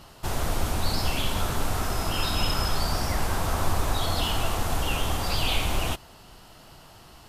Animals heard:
Black-throated Green Warbler, Red-eyed Vireo